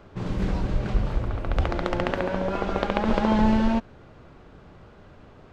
FiaGT.08.PotreroFunes.RedHotBrakes.65
A sudden approach of a high speed car braking hard at a chicane
accelerating, ambience, car, engine, field-recording, helicopter, noise, race, racing, revving, zoomh4